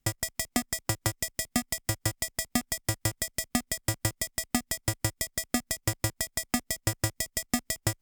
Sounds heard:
keyboard (musical), musical instrument, music